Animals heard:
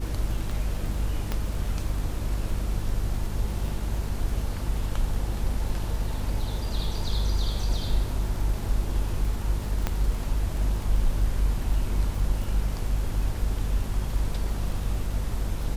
Ovenbird